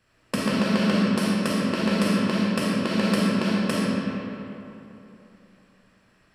a close mic'd speaker of a child's toy keyboard playing a marching drum pattern at 107 bpm